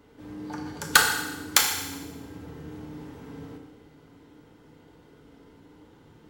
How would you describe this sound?
light on-pull string click
turning on a light with a pull string switch
click, light-switch, pull-string